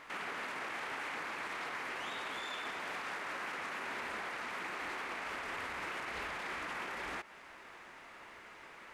A pleased audience during a concert.